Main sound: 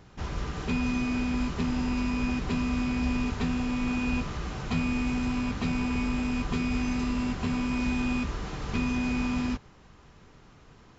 slide rail